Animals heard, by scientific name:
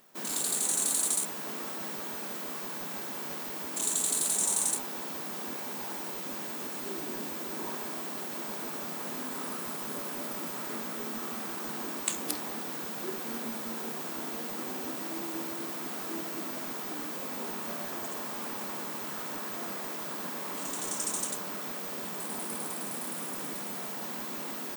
Chorthippus biguttulus